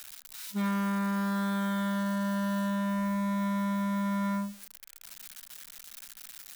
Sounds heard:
wind instrument and woodwind instrument, musical instrument, music